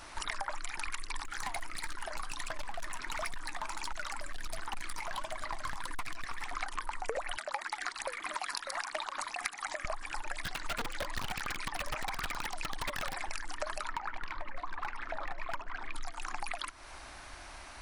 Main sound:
stream or river